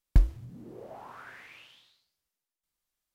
EH CRASH DRUM86
electro harmonix crash drum
crash, drum, electro, harmonix